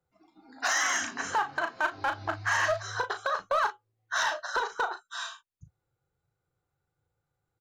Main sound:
laughter